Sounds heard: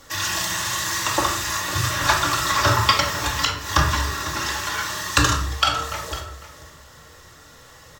cutlery dishes, microwave, running water